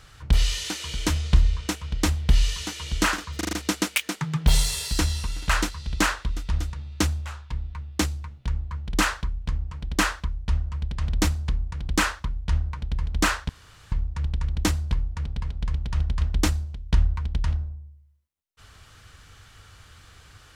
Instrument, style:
drum kit, rock